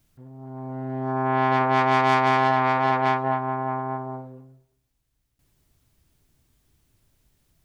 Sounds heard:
brass instrument, musical instrument, music